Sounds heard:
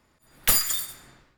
keys jangling, domestic sounds and home sounds